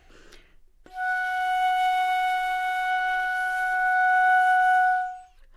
overall quality of single note - flute - F#5
Part of the Good-sounds dataset of monophonic instrumental sounds.
instrument::flute
note::Fsharp
octave::5
midi note::66
good-sounds-id::118
dynamic_level::p
Fsharp5, flute, good-sounds, multisample, neumann-U87, single-note